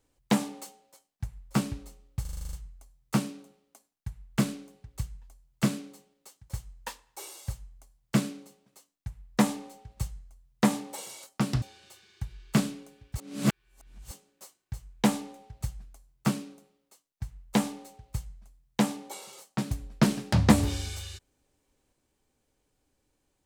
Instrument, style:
drum kit, soul